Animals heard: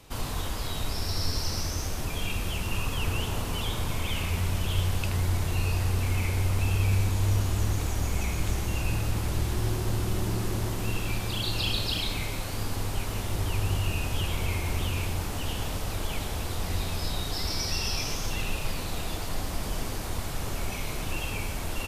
American Robin, Black-and-white Warbler, Black-throated Blue Warbler, Mourning Warbler, Scarlet Tanager